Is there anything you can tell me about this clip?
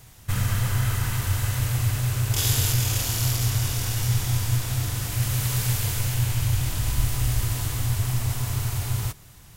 Shadow Maker - Cellar
What you hear is the sound of an old mystic Engine, or something else, i don´t know. it haunts this old house for almost ten years. Will you discover the truth that lies beyong the darkness of the houses cellar? I made it with Audacity. Use it if you want and you don´t have to ask me to. But i would be nice to tell me, when you used it in one of your projects.
Ambiance, Ambience, Ambient, Atmosphere, Cellar, Cinematic, Creature, Creepy, Dark, Drone, Engine, Entrance, Evil, Fantasy, Film, Free, Ghost, Hall, Halloween, Horror, Light, Maker, Movie, Nightmare, Passing, Public, Scary, Shadow, Sound, Spooky